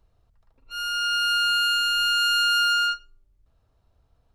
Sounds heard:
bowed string instrument, musical instrument, music